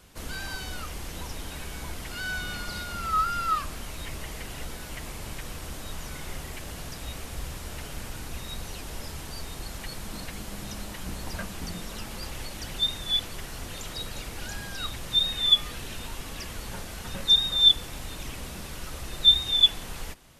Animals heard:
Pygmy Batis, Red-backed Scrub-Robin